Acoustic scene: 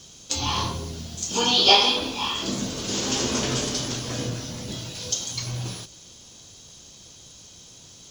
elevator